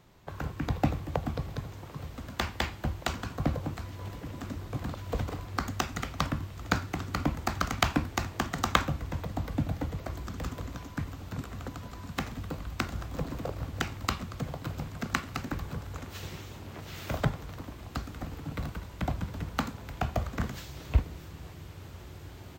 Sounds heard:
keyboard typing